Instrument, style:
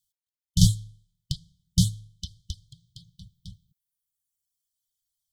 drum kit, rock